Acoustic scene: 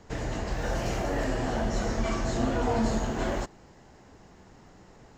elevator